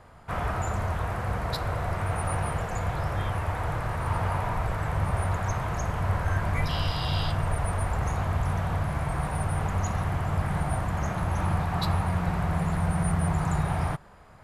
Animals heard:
Black-capped Chickadee, Red-winged Blackbird, Tufted Titmouse